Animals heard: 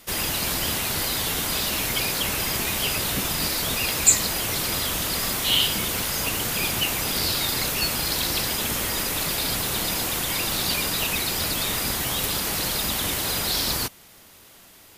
Slate-colored Boubou